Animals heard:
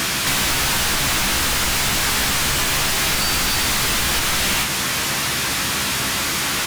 Black-throated Green Warbler